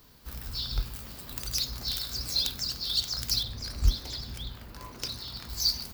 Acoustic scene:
park